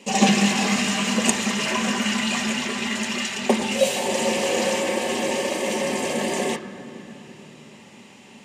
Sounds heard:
running water, toilet flushing